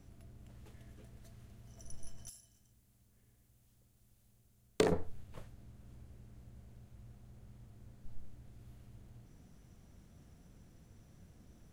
jar open close
Foley recording of picking a jar up off a table, opening it, closing it.